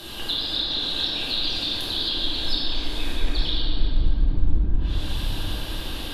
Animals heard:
Eurasian Skylark